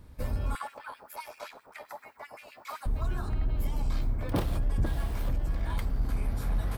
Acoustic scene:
car